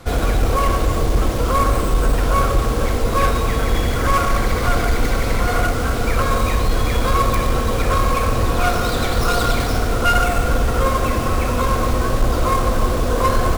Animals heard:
Canada Goose, Common Yellowthroat